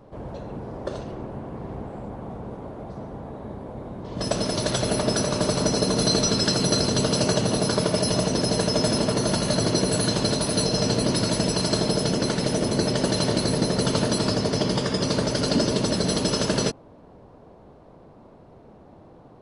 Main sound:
hammer